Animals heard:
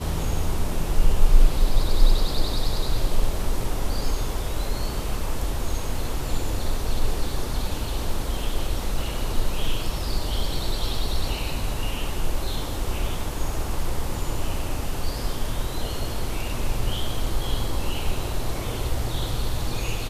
Brown Creeper, Eastern Wood pewee, Ovenbird, Pine Warbler, Scarlet Tanager